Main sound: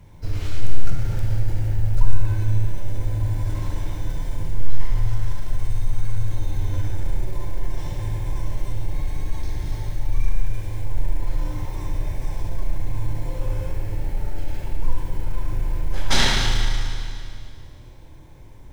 mosquito